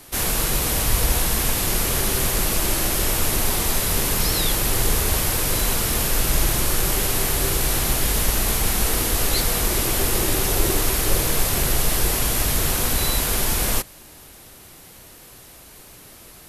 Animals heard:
Hawaii Amakihi, Warbling White-eye